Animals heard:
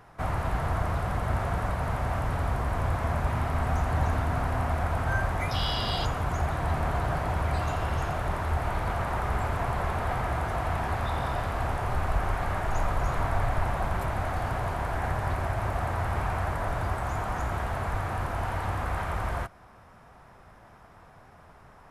Red-winged Blackbird